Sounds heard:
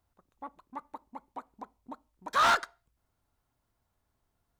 human voice